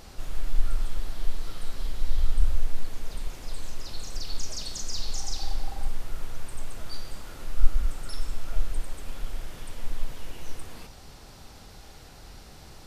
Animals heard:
American Crow, American Robin, Hairy Woodpecker, Ovenbird